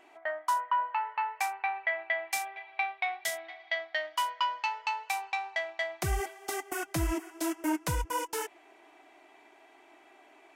Fainted Music Jam